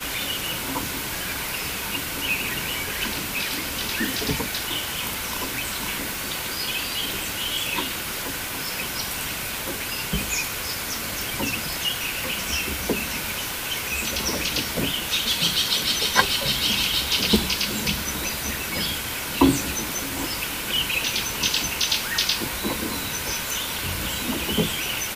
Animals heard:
Gray-backed Camaroptera, Northern Puffback